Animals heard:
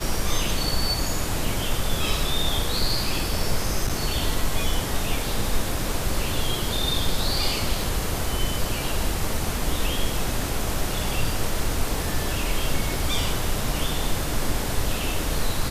Black-throated Blue Warbler, Black-throated Green Warbler, Hermit Thrush, Red-eyed Vireo, Yellow-bellied Sapsucker